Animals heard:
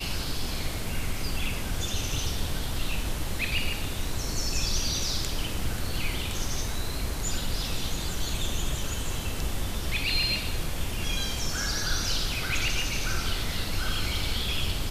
American Crow, American Robin, Black-and-white Warbler, Black-capped Chickadee, Blue Jay, Chestnut-sided Warbler, Eastern Wood pewee, Pine Warbler, Red-eyed Vireo, Veery